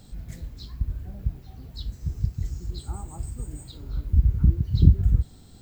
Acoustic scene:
park